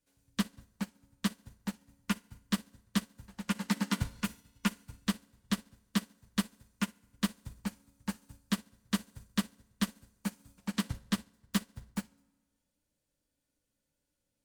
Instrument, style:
drum kit, punk